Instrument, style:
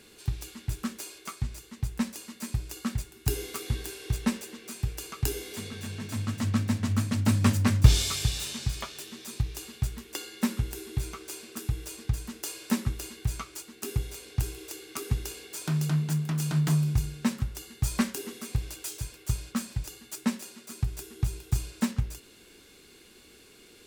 drum kit, afrocuban